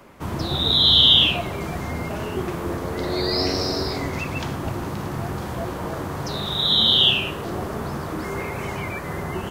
birds voices afternoon
Stereo recording of a sunny spring afternoon in Karlsruhe (Germany).
Recorder: Zoom H2
afternoon, birds, cars, karlsruhe, kids, spring, suburban, suburbia, voices